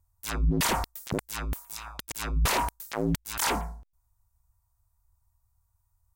Drumloops with heavy effects on it, somewhat IDMish. 130 BPM, but also sounds good played in other speeds. Slicing in ReCycle or some other slicer can also give interesting results.